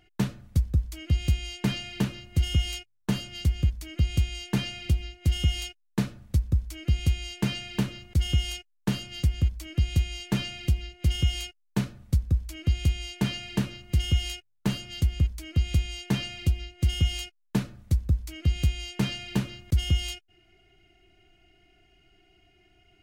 Jazzy Hip-Hop Instrumental Beat 2
My second hip hop jazz loop, plz check out my first loop too!
This was solely composed by myself and can be used for any purposes.
beats, Drum, Hop, horn, instrumental, jazz, Loop, Rap